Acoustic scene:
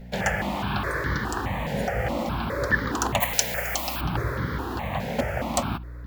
residential area